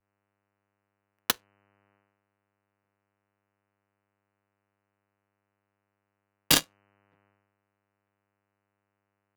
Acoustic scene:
kitchen